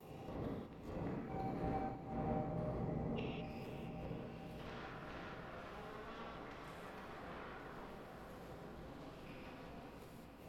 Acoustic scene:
elevator